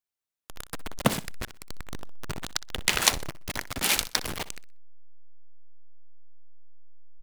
Opening ziplock bag